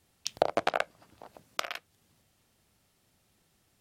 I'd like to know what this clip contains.
wood impact 16
A series of sounds made by dropping small pieces of wood.
impact, crash, drop, wooden, wood, hit, block